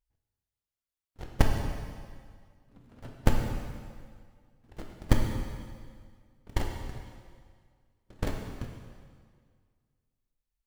Multiple samples of closing and opening a plastic audio cassette deck mechanism. The tape bay has a soft-stop mechanism when opening (giving a gentle stop after the eject lever is operated) and is pushed closed by hand.